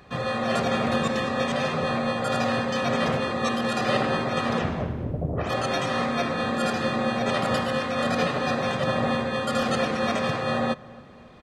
ctk811 circuitbend (8)
sci-fi alarm 3
Edited and normalised in Sound Forge 13
circuit-bending, digital, electronic, noise, scifi-sfx